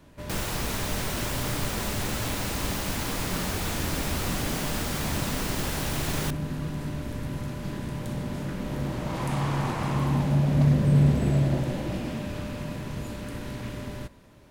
11.08.2011: twelfth day of ethnographic research about truck drivers culture. Oure in Denmark. In front of fruit-processing plant. Evening ambience: raining, drone from the factory, rumbles, cawing birds, passing by cars.